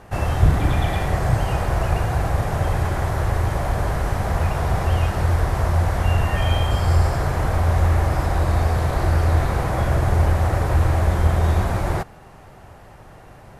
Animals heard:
American Robin, Wood Thrush